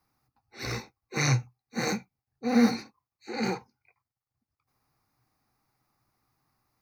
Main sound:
throat clearing